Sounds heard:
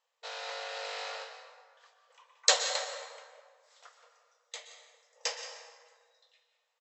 coffee machine